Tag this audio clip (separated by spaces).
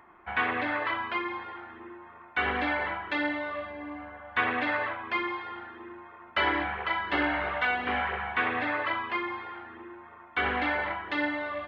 background detuned game instrument loop menu old piano